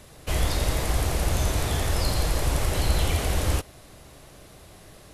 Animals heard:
Gray Catbird